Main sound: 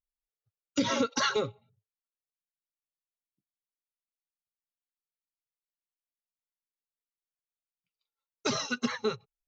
cough